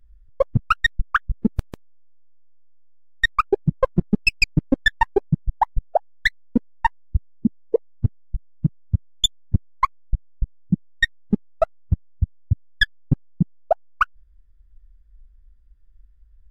this is an artificial lifeform. the sound of a worm striving to be free in a hostile ambient.
Done for video game sound design , Sine tones pitched up and down randomically , then ran through a max granular patch.